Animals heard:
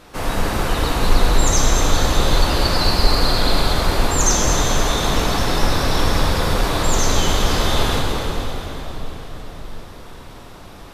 Green-tailed Towhee, MacGillivray's Warbler, Mountain Chickadee, Yellow-rumped Warbler